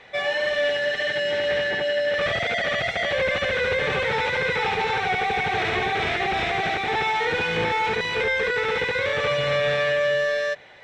Chopped up pieces of a guitar solo stripped from a multritrack recording of one of my songs. Rogue electric strat clone through Zoom guitar effects.
environmental-sounds-research, solo, electric, guitar